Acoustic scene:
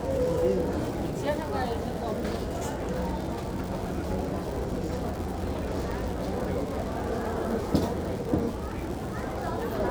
crowded indoor